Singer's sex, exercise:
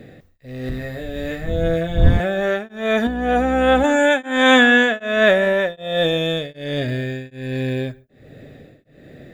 male, scales